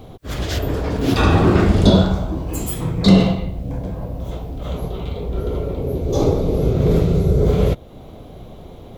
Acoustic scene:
elevator